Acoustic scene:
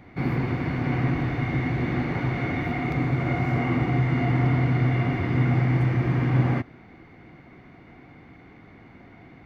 subway